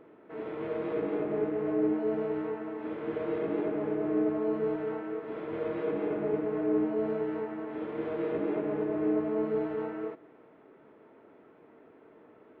Strange Signal
effect, sound-effect, sfx, sci-fi, fx, haunted, sound-design, horror